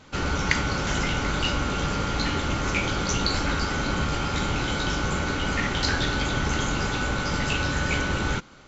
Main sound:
pump